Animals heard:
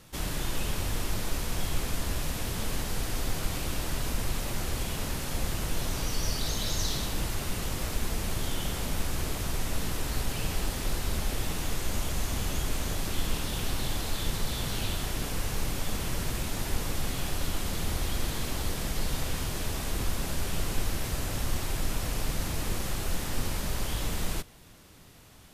Black-and-white Warbler, Chestnut-sided Warbler, Ovenbird